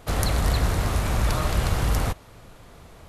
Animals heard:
Northern Cardinal, Red-winged Blackbird